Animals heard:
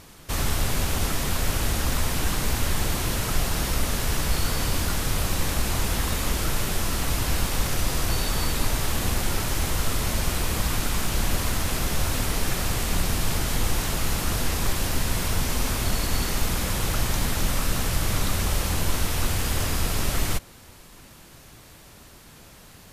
Black-throated Green Warbler